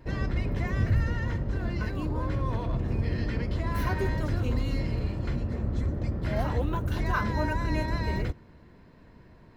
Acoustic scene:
car